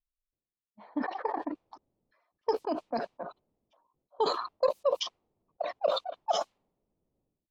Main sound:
laughter